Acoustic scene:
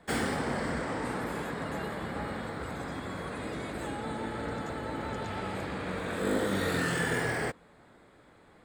street